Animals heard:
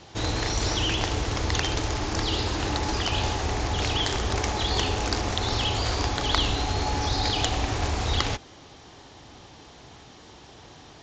Eastern Wood-Pewee, Red-eyed Vireo